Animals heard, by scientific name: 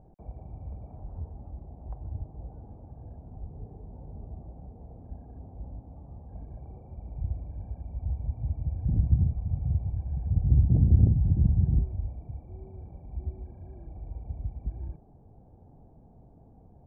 Oecanthus californicus